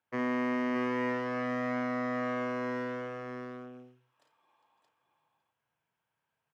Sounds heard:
wind instrument and woodwind instrument, musical instrument, music